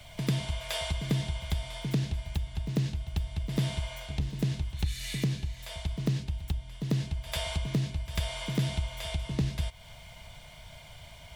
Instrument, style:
drum kit, rock